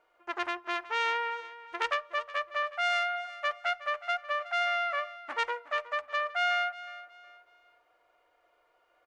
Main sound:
trumpet